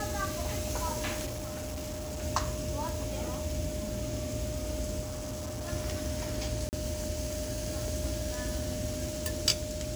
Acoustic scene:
crowded indoor